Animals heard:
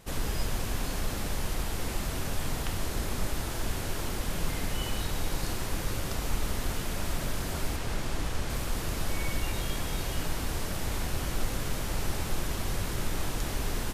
Hermit Thrush